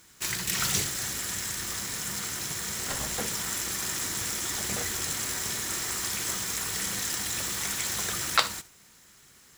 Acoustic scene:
kitchen